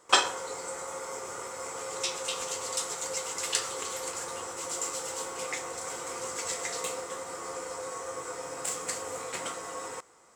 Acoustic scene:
restroom